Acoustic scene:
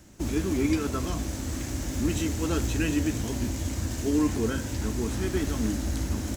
crowded indoor